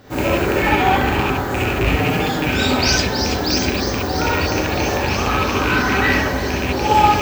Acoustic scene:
park